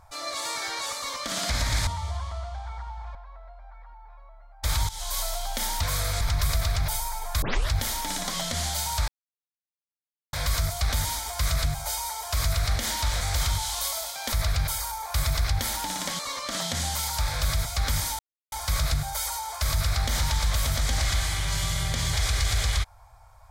Deathcore Drum/Mix Sample with Guitars
Fully mixed parts to a clip of a track.
bass, deathcore, deathmetal, drums, metal, orchestra